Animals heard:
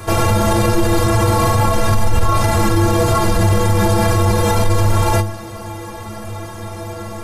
Canada Goose